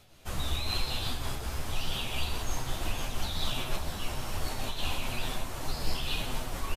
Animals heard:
Black-throated Green Warbler, Eastern Wood pewee, Red-eyed Vireo, Red-winged Blackbird, Song Sparrow